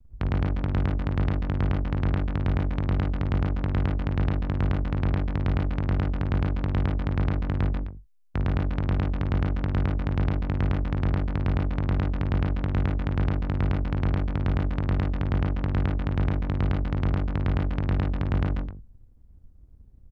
Fractal Tribe - 3-Serum x64
Rolling psytrance bassline in the key of G designed by myself with Serum Vst in Ableton for a track never released.
want that pro bass sound?